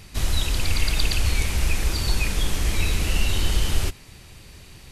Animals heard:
Apapane